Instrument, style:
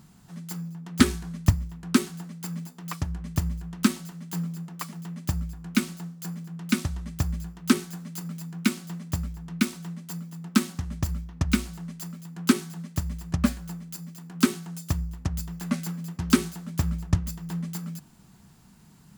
drum kit, rock